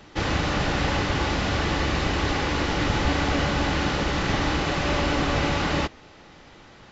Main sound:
fan